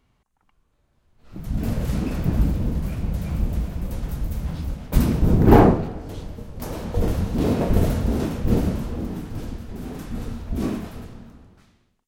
Metal Sheet Flex
Flexing a 3ft by 5ft piece of sheet metal back and forth along the ground to get a ringing rasping quality when shaken fast enough. The metal sheet was scrap and already had several holes which made it easier to manipulate back and forth.
scraps, scrape, aip09